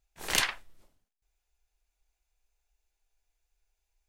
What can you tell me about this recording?
Page Turn 24
31/36 of Various Book manipulations... Page turns, Book closes, Page